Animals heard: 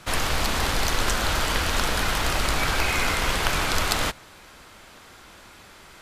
Wood Thrush